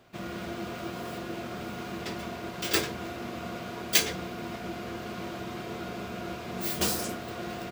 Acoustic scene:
kitchen